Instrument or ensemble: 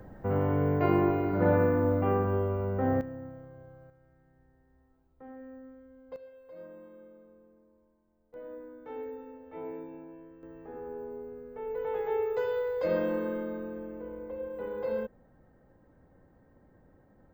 solo piano